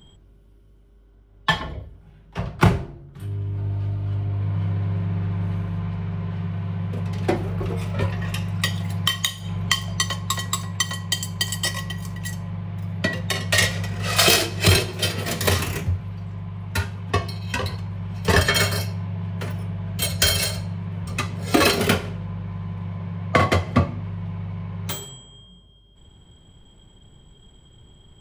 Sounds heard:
cutlery dishes, microwave